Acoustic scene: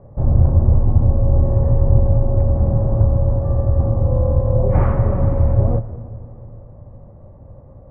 bus